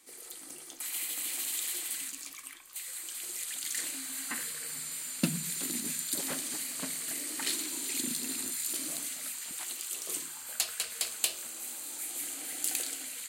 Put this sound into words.
brushing my teeth
binaural, brush, mouth, teeth, tooth, water